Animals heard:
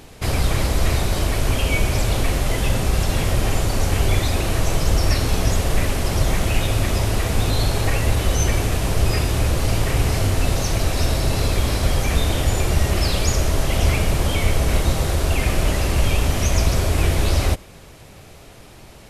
Gray Catbird